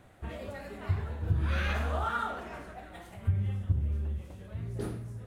In a bar in Trinidad, Cuba
In a bar in Trinidad in the south of Cuba. A band playing, people talking. Recorded with an Olympus LS-14.